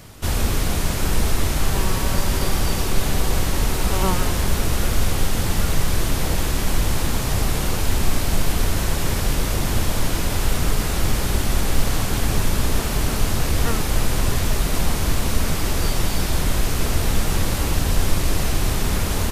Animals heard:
Yellow-rumped Warbler